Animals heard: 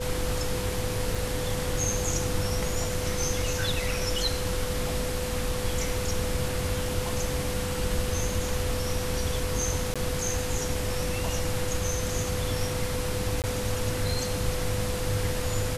Buff-throated Saltator, Yellow-crowned Euphonia